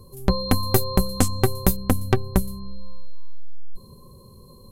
Hmasteraz130bpm FeelGoodTime A
130bpm, ambient, chill, feelgood, happy, loops